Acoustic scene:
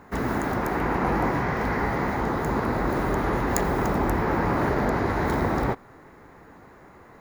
street